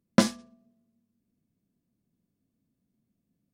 Unprocessed snare drum sample (3 of 4) which was created during the last recordings with my band. Recorded with a dynamic microphone. I would describe the sound as a "rock snare which wants to be a funk snare".